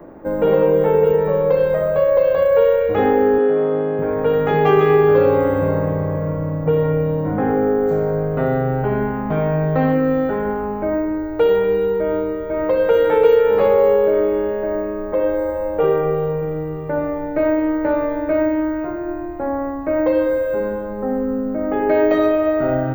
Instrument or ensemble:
solo piano